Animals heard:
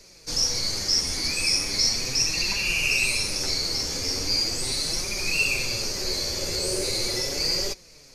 Spot-winged Antshrike